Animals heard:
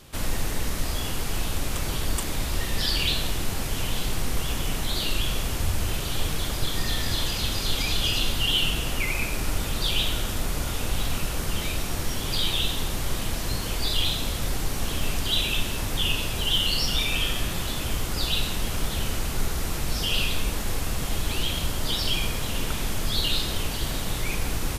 Ovenbird, Red-eyed Vireo, Scarlet Tanager